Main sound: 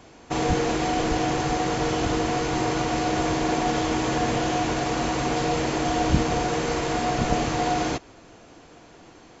fan